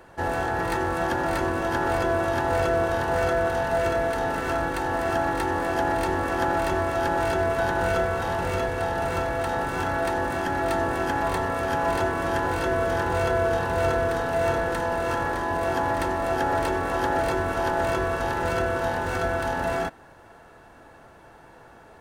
Granular Guitar
Granular processed guitar noise.
Noise, Experimental, Ambient